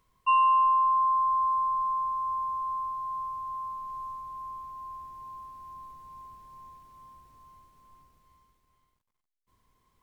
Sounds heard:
wind chime, chime, bell